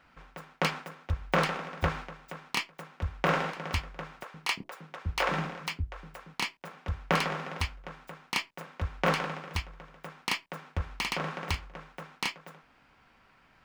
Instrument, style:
drum kit, neworleans